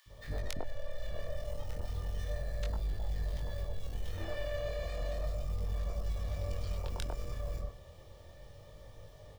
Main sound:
mosquito